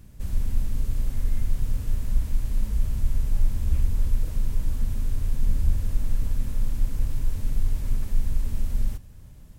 Iphone 4 cycling while attached to a dock (some kind of unshielded Sony alarm/personal stereo). Recorded with Edirol R-05. This is and excerpt from about a 6 minute period, starting from turning aeroplane mode off and editing out the end, where nothing happened. Some distortion. Unprocessed. Hotel room ambience.